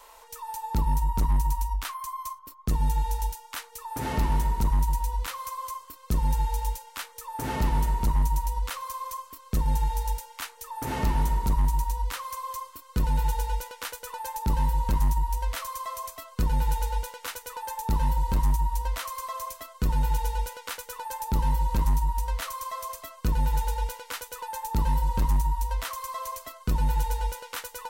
I am a gansta
bass-boost, beat, gansta, hip-hop, instrumental, loop, old-school, punch, sub-bass